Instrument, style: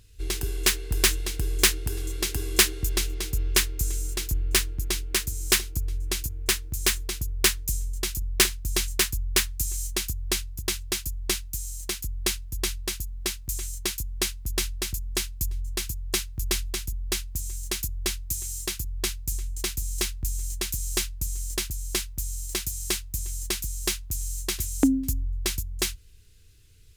drum kit, afrocuban